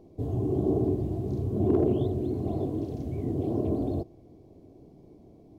20170226 plane.overheading.scrub
An airplane overheads the scrub, with insects buzzing and birds singing in background. Recorded near Arroyo de Rivetehilos (Donana National Park, S Spain) using Audiotechnica BP4025 > Shure FP24 preamp > Tascam DR-60D MkII recorder